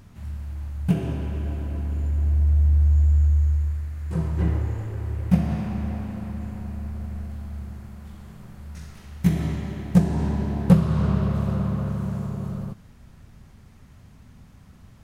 inside the well
stereo recording of dual mics lowered 10 meters into late 19th century water filled stone well next to abandoned mansion in Winchester, Kentucky. only processing : normalization. mic used : cheap MM-BSM-7 (Panasonic 61 Series) Miniature Stereo Binaural Mics with Sony minidisk recorder.